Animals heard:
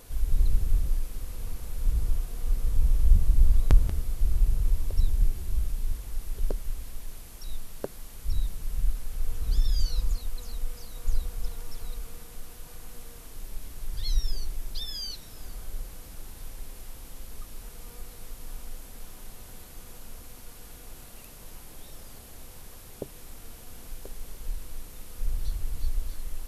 Hawaii Amakihi, Warbling White-eye